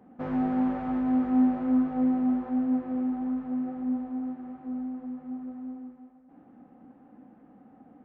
SteamPipe 9 Saturated Pad G#3
This sample is part of the "SteamPipe Multisample 9 Saturated Pad"
sample pack. It is a multisample to import into your favourite samples.
A beautiful dark ambient pad sound, with some saturation on the sound,
so it has a bit of an industrial character. In the sample pack there
are 16 samples evenly spread across 5 octaves (C1 till C6). The note in
the sample name (C, E or G#) does not indicate the pitch of the sound
but the key on my keyboard. he sound was created with the SteamPipe V3
ensemble from the user library of Reaktor. After that normalising and fades were applied within Cubase SX & Wavelab.
industrial, reaktor, multisample, pad, ambient